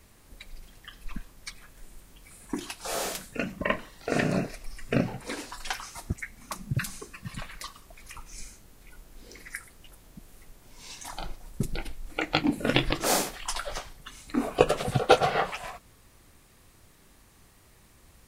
| - Description - |
Group of pigs making noises in their pen, recorded in a rural area.